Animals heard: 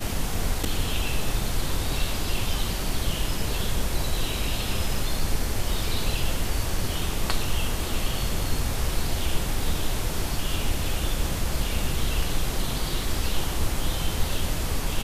Black-throated Green Warbler, Ovenbird, Red-eyed Vireo, Winter Wren